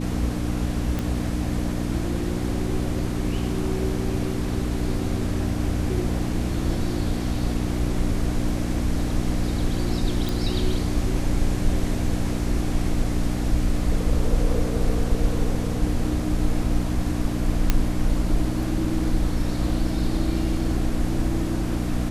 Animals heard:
Common Yellowthroat, Pileated Woodpecker, unidentified bird